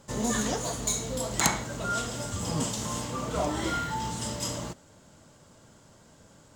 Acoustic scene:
cafe